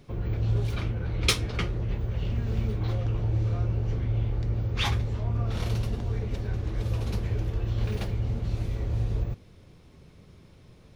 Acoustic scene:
bus